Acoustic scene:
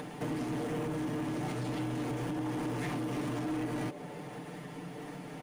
cafe